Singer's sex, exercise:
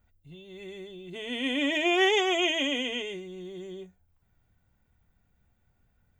male, scales